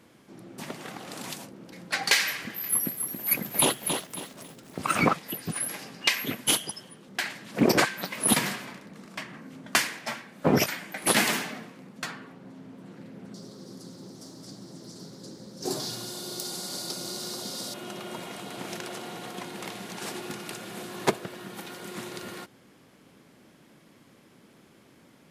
A compactor crunching boxes